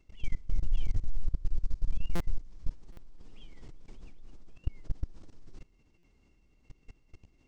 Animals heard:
Hawaii Amakihi